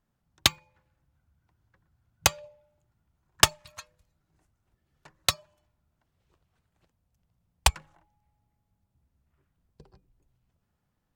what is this
Hitting a broken metal Kitchenaid pasta maker with a sledge-axe.
junkwham, hitpastamaker, thud, impact, metal